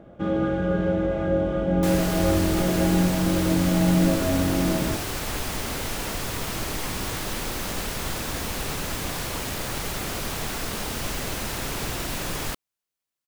Synth Loop 11 2 - (Time-Stretched)
Synth Loop 11